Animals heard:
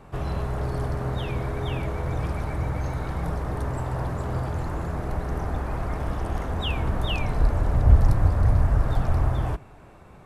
Tufted Titmouse, White-breasted Nuthatch